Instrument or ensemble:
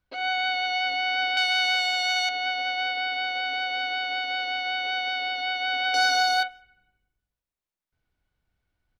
violin